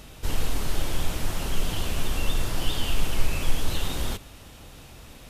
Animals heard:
American Robin, Red-eyed Vireo